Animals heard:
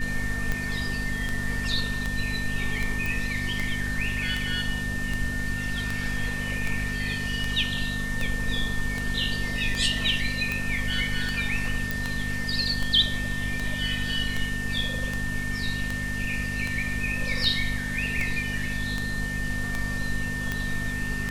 Hawaii Akepa, Iiwi, Red-billed Leiothrix